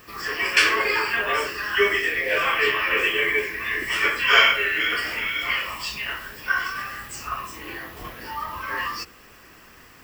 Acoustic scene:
crowded indoor